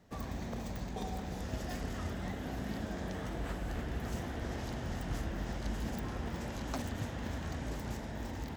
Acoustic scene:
street